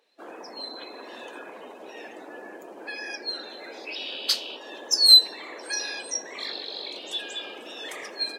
2023 Spring Birds (raw)
Recorded at the side of a lake on easter 2023. You can hear the wind rustling through the trees. Some background noises are audible, including passersby and what sounds like a camera shutter. Birds heard: Blue Jay, Red-winged Blackbird, Song Sparrow, Northern Flicker, Red-Bellied Woodpecker, Northern Cardinal, American Robin, Blue-Grey Gnatcatcher.
Primo EM172 Mic Capsules -> Zoom XYH-5 X/Y Mic Attachment Line In -> Zoom F1 Audio Recorder
ambience, ambient, atmosphere, birds, field-recording, morning, Primo-EM172, spring, wind, woodpecker, zoom-f1